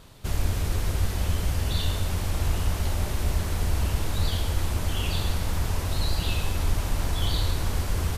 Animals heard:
Red-eyed Vireo